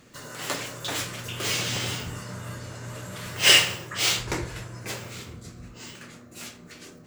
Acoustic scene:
restroom